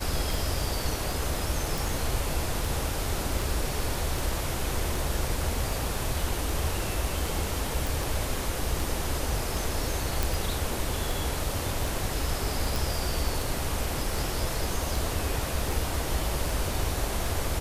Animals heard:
Hermit Warbler, Orange-crowned Warbler